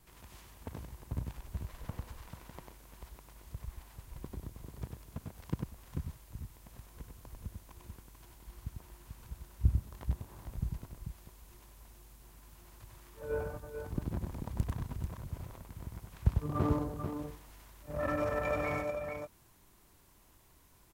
tape way 3rd
I took a magnet and attempted to erase the recording, and then crumpled the tape a lot. The end. See other ‘tape way’ sounds in this pack.
cassette, lo-fi, noise, silence, tape